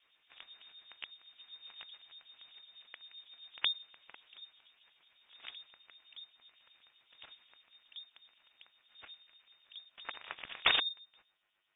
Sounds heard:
crackle